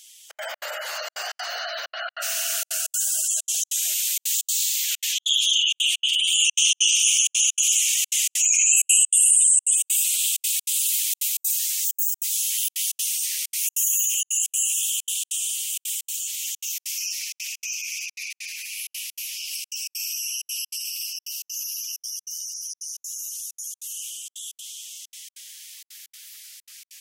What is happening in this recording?
Space Drone 16
This sample is part of the "Space Drone 2" sample pack. 5 minutes of pure ambient space drone. A broad spectrum drone with a dark feel.